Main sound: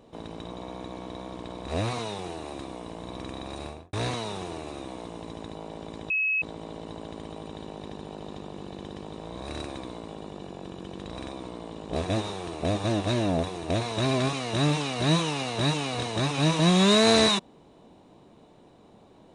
chainsaw